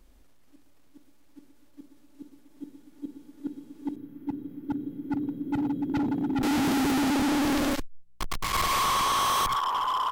Static Build and Scream Intense 1
Weird static build I made on Korg EMX, noise reduced on Audacity